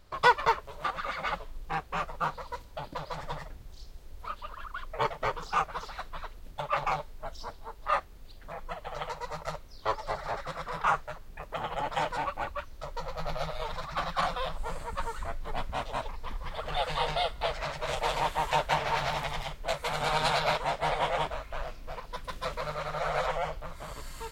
Hanhet kaakattavat / Geese honking
Pieni parvi hanhia kaakattaa ja sähisee vilkkaasti.
Paikka/Place: Suomi / Finland / Siuntio
Aika/Date: 10.08.1995